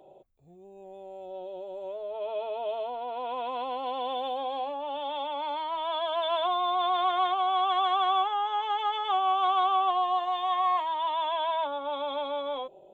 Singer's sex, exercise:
male, scales